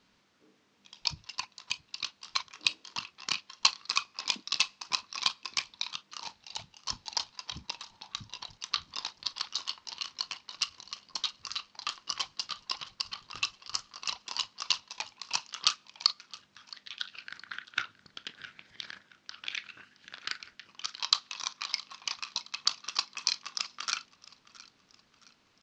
Nutshake WET
This is me shaking 5 hazelnuts in my hands. Sounds a bit like dice. There is a unprocessed version of this recording as well.